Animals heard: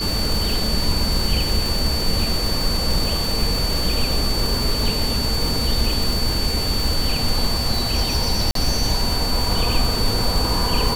Black-throated Blue Warbler, Red-eyed Vireo